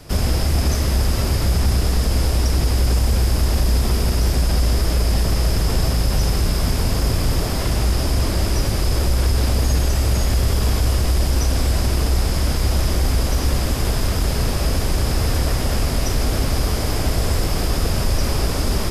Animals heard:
unidentified bird